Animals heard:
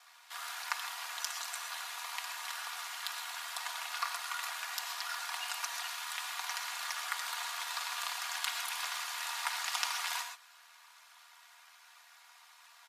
Hermit Thrush